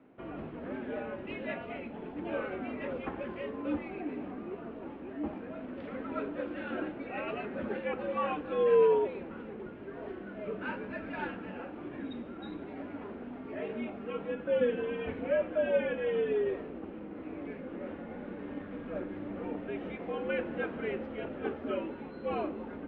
Italian market in October 1999 "campo de fiori